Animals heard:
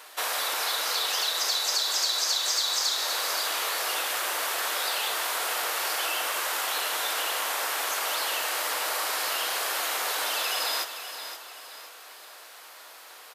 Black-throated Green Warbler, Ovenbird, Red-eyed Vireo